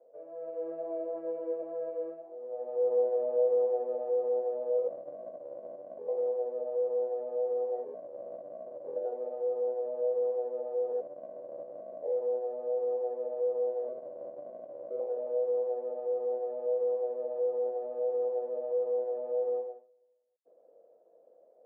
the tongue of dog number 6
radio, space, wave, star, future, SUN, sounds